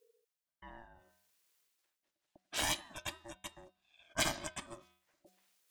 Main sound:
cough